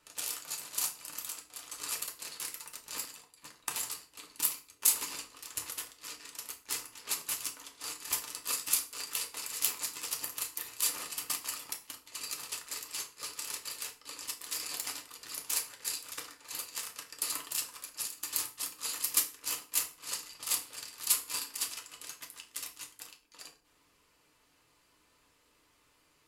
mySound Piramide Nil
Sounds from objects that are beloved to the participant pupils at the Piramide school, Ghent. The source of the sounds has to be guessed.
pencil-box, BE-Piramide